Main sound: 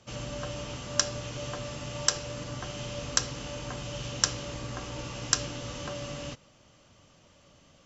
valve